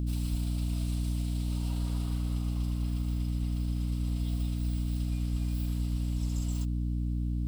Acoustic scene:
car